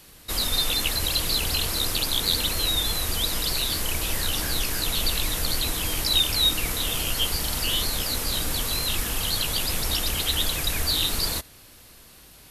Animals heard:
Eurasian Skylark